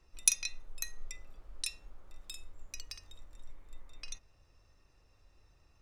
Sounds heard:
chink and clink, glass